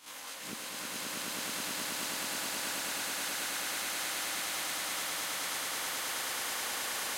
waterfall in the forest rear
waterfall in the forest
waterfall, water, forest, field-recording, nature, stream, river